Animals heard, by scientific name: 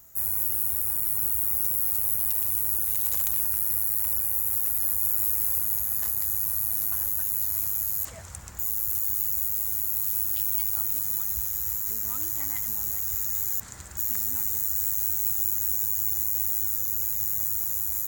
Roeseliana roeselii